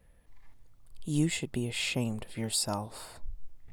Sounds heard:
human voice